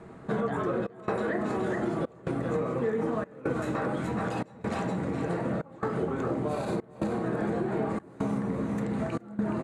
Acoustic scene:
crowded indoor